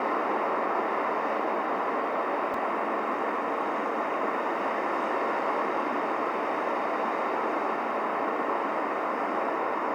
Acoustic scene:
street